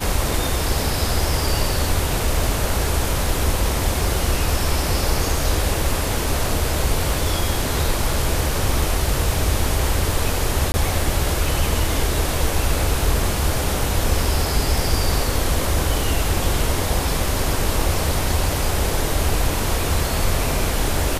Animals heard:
Orange-crowned Warbler